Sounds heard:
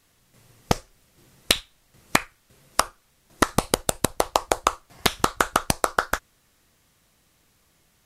clapping, hands